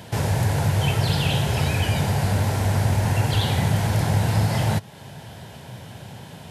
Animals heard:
Common Yellowthroat, Gray Catbird, Red-eyed Vireo